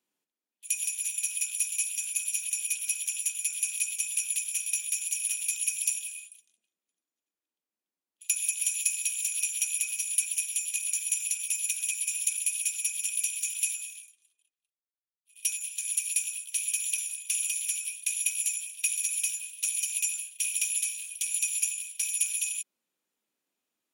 Jingle Bells
Sound of Christmas bells
bells, Christmas, cold, freeze, frost, holiday, ice, ringing, Santa, snow, winter, year